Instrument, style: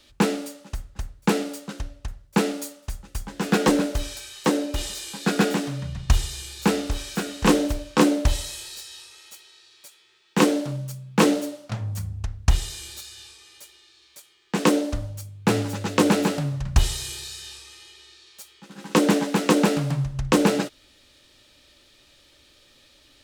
drum kit, rock